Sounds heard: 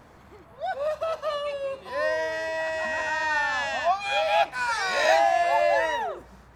cheering, human group actions